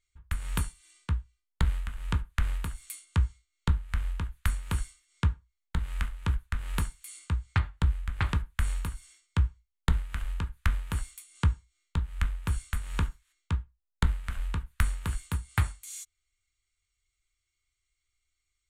reverb short house beat 116bpm